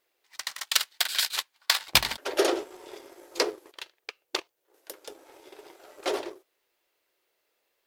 disc from case to cd player and press play
Taking CD out of it's jewel case, then put it into CD player, close the tray and press play. Recorded with Olympus LS 10.
compact, CD, jewel, case, handling, disc, player